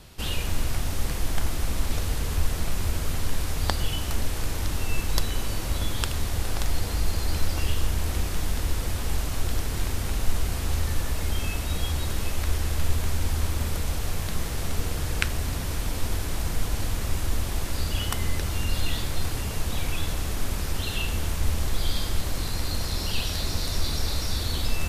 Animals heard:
Hermit Thrush, Ovenbird, Red-eyed Vireo, Yellow-rumped Warbler